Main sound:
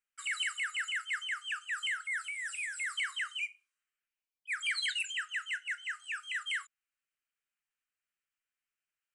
bird chirp